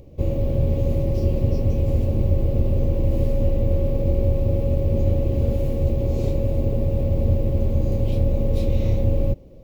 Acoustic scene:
bus